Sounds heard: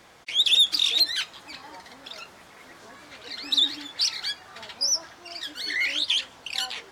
bird, wild animals, animal